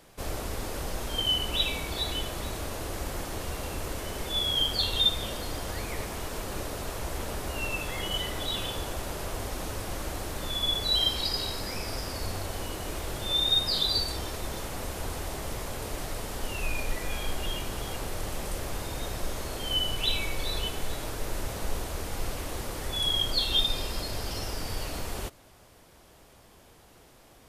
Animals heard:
Hermit Thrush, Orange-crowned Warbler